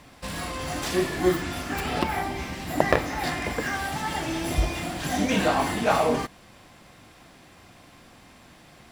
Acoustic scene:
restaurant